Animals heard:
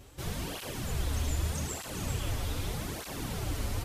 Blackburnian Warbler, Red-eyed Vireo